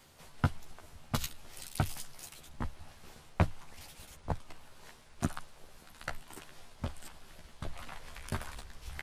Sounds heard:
walk and footsteps